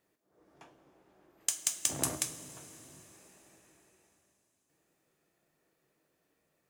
Gas-Lit Stove
High-Quality recording of lighting a stove, including that roar from the flame's ignition.
fire, ignition, ignite, gas-lit, stove, burning, flame, stove-top, lighter